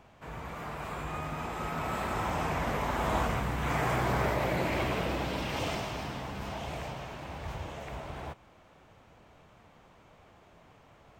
Sounds of a busy road